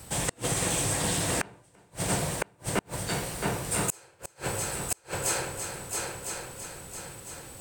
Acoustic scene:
elevator